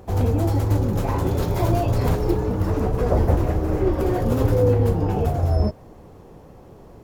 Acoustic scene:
bus